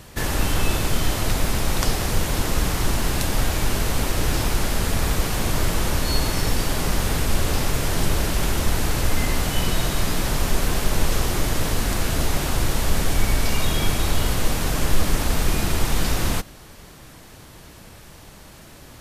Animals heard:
Hermit Thrush